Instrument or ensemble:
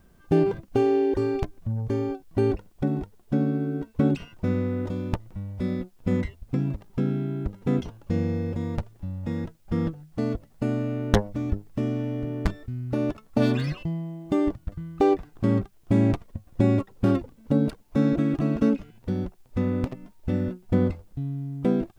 acoustic guitar